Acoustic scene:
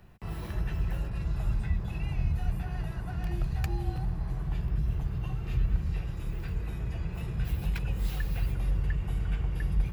car